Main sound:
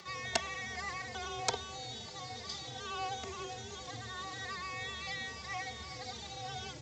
mosquito